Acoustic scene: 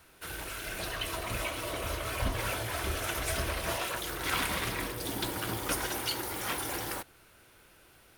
kitchen